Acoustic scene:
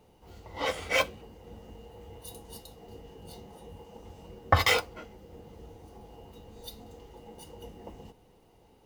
kitchen